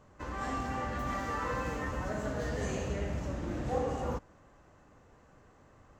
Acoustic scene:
subway station